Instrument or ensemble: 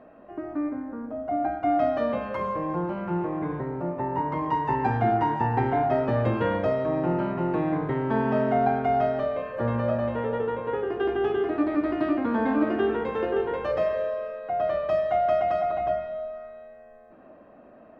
solo piano